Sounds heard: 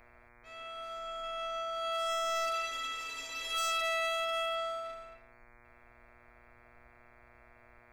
bowed string instrument, musical instrument, music